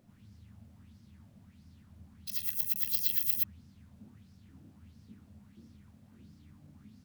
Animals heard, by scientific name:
Parnassiana chelmos